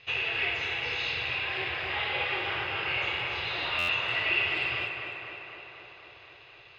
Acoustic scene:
subway station